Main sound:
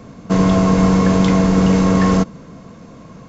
pump